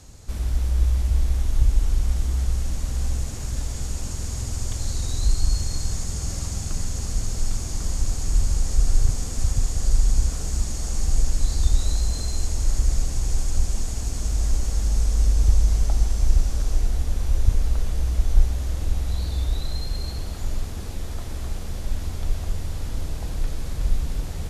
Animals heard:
Eastern Wood-Pewee